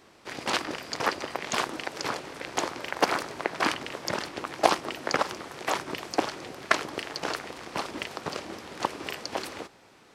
Walking3 gravel
A recording of a walk on a gravel path with birds.